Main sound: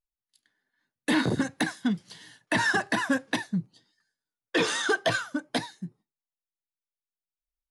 cough